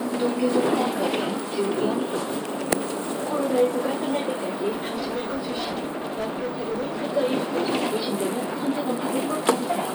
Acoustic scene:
bus